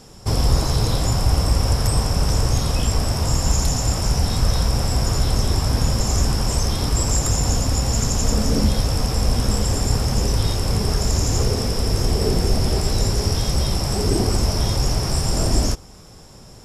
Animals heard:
Black-capped Chickadee